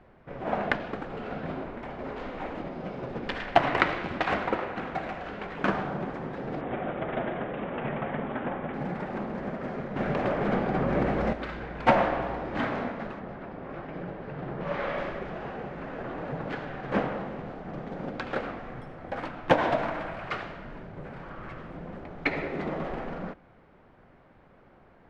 skater at southbank
Skaters practising at London's southbank centre. Recorded on Zoom H4 with on board mikes